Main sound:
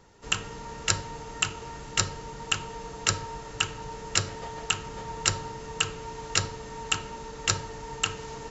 valve